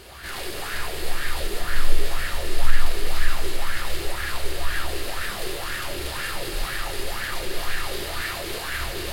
chaudiere-defaut
My water heater is defective and makes noise like hell
machine, boiler, heating, heater